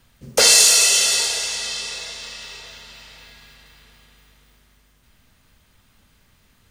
Sting, rimshot, drum roll (smooth)
Made with Reason by Propellerhead Software.